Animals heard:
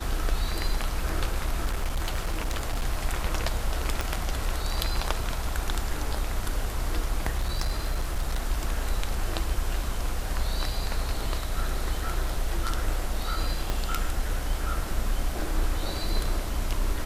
American Crow, Hermit Thrush, Red-winged Blackbird